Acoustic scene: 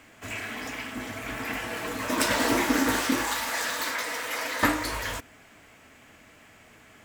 restroom